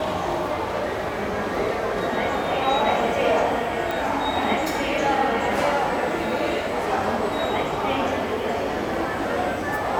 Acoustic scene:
subway station